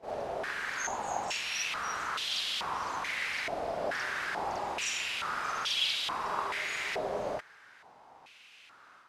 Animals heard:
Rufous-tailed Hummingbird